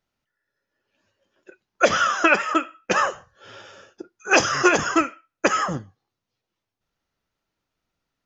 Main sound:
cough